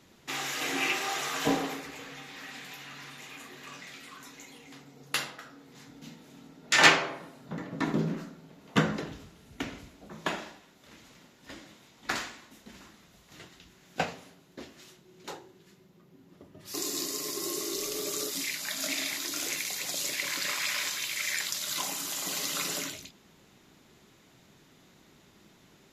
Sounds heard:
door open close, footsteps, light switch, running water, toilet flushing